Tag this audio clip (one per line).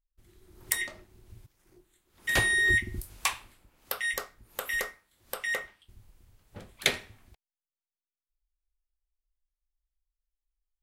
16
bit